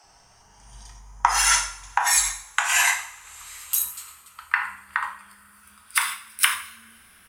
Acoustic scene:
kitchen